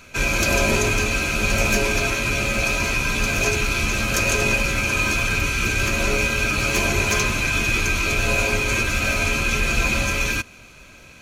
ambient noise (radiator)
A mono recording of an incessant radiator that made a lot of noise during a recording session. Rather that simply wait it out, I chose to record the annoying sound. No processing; this sound was designed as source material for another project.
ambience, hissing